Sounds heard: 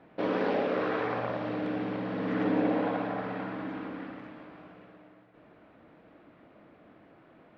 aircraft, vehicle